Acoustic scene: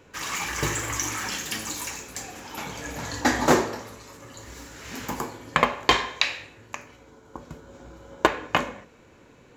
restroom